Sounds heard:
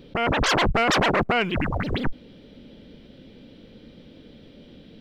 scratching (performance technique), musical instrument, music